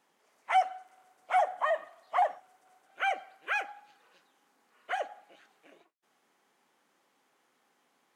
Recording of dog barking in the distance